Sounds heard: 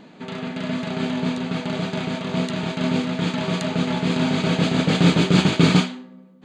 snare drum, drum, percussion, musical instrument, music